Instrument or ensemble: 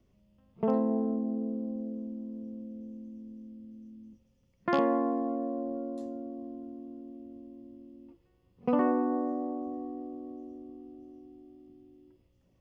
electric guitar